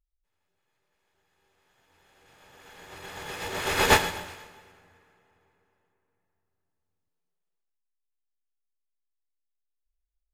Riser sound crested in Ableton 11.
120 Bpm. F note.